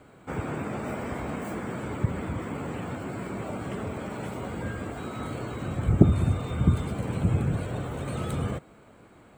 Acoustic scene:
street